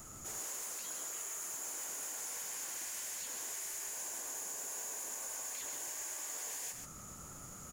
Tokeh on a quiet beach
A very silent (and therefore maximized - turn it down for your purposes again!) recording of a distant Tokeh at Haad Chao Phao beach, Koh Phangan, Thailand recorded with an Olympus LS-11.
beach, gecko, Tokeh